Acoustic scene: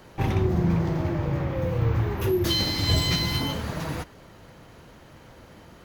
bus